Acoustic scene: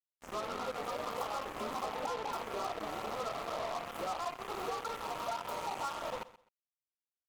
crowded indoor